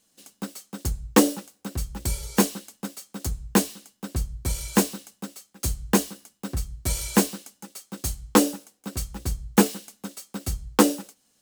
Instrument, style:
drum kit, funk